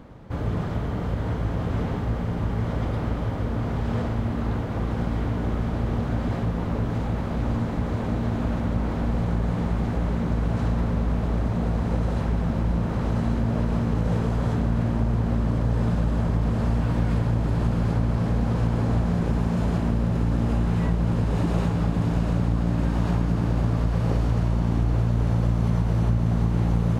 111011 - Venedig - Hafenatmosphaere 1
field recording from the 5th floor of the Hilton Venice hotel in direction of Venice central
boat, field-recording, port, venice